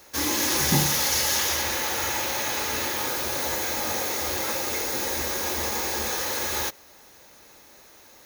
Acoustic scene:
restroom